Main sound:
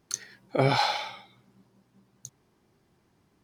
sigh